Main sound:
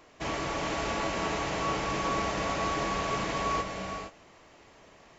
fan